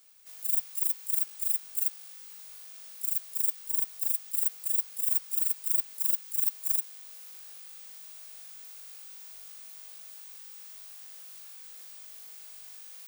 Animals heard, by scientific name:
Broughtonia domogledi